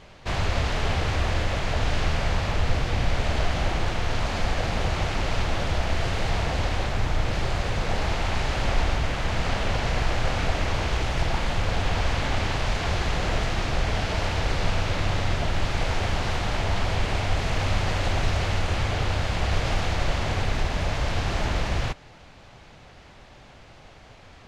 sea from the clifftop
Short track of the sea from above. Recorded on a sandy cliff on the westcoast of Denmark. Not much happening. No sea birds, just the wind! Rode NT1-a microphones, FP24 preamp into R-09HR recorder.
wind, ocean, clifftop, denmark, field-recording